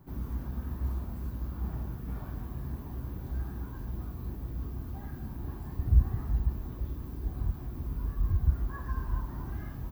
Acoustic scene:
residential area